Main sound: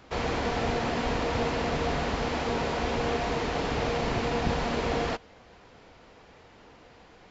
fan